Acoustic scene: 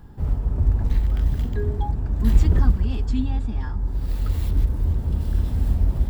car